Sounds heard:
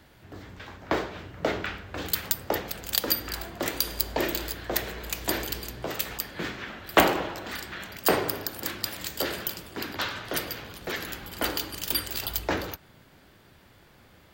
footsteps, keychain